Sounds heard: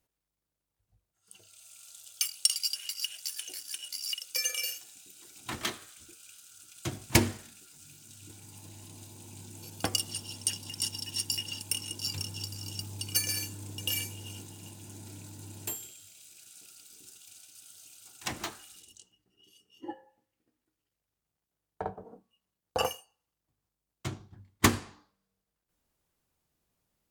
cutlery dishes, microwave, running water